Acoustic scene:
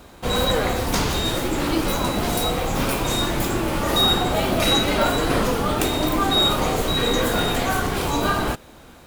subway station